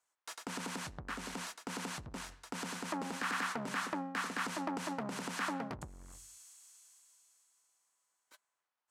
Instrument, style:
drum kit, hiphop